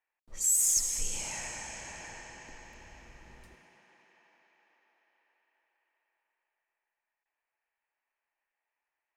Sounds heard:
whispering, human voice